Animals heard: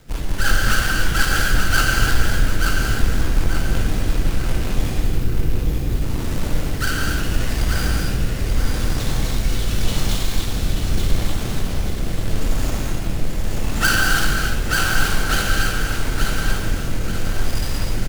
American Crow, Black-capped Chickadee, Black-throated Green Warbler, Blackburnian Warbler, Hermit Thrush, Ovenbird, Swainson's Thrush, Wood Thrush